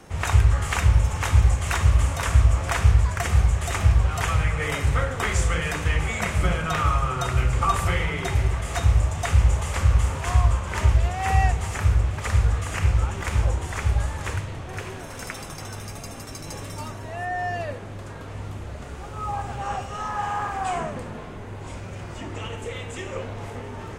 This begins in the middle of a rally with the crowd clapping in time. This is followed by a local dairy promotion, featuring a cow. There is the announcement of the next batter, then comes a segment from a comedy film on video. There are more announcements.